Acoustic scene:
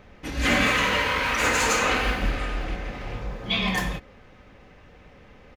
elevator